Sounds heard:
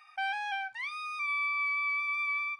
wind instrument and woodwind instrument, musical instrument, music